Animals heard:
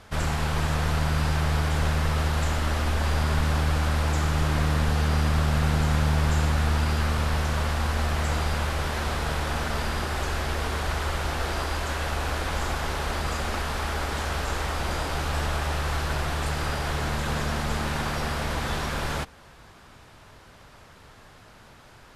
Rufous-capped Warbler